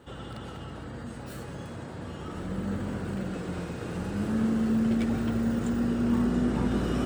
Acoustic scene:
street